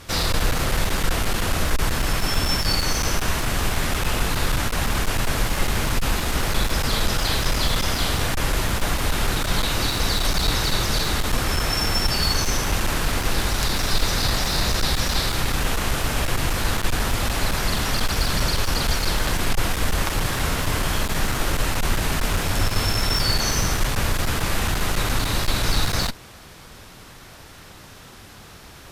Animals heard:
Black-throated Green Warbler, Ovenbird